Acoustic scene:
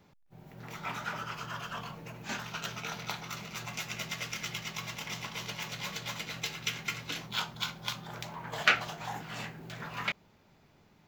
restroom